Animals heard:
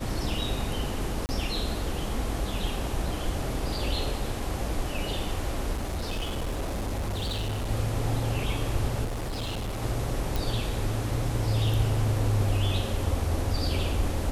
Red-eyed Vireo